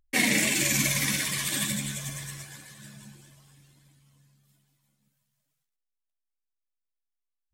Fan Switching off edited (power down)
one edit of a fan turning off